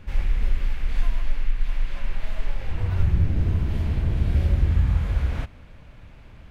This is a sound imagination of sex astral
atmosphere, astral, sex